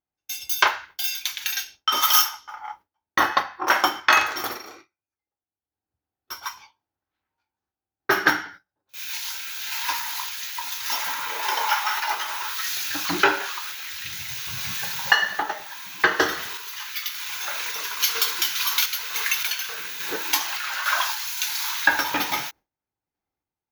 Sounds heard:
cutlery dishes, running water